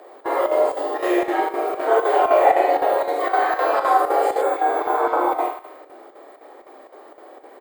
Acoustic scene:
crowded indoor